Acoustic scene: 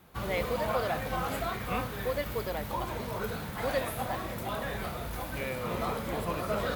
crowded indoor